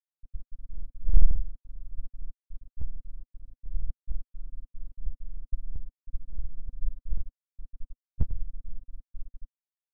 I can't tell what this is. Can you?
Taking out the trash